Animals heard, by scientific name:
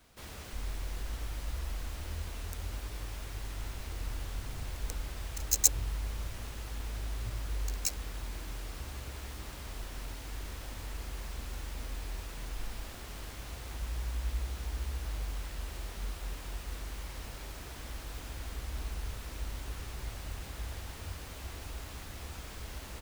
Chorthippus biguttulus